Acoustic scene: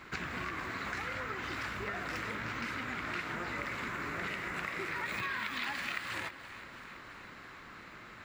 park